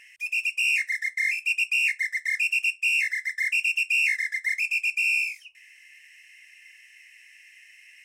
Different rhythmic patterns made by a samba whistle. Vivanco EM35, Marantz PMD 671, low frequences filtered.
pattern, percussion, rhythm, samba, whistle